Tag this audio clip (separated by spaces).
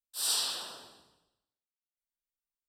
alien big boss cartoon purge rpg traitor